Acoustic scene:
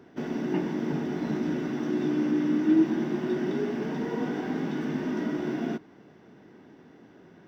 subway